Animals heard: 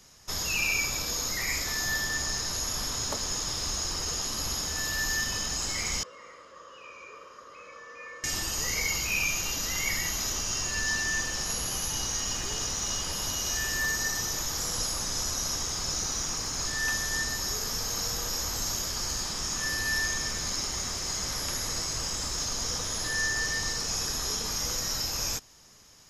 Amazonian Motmot, Hauxwell's Thrush, Plain-winged Antshrike, Rufous-capped Antthrush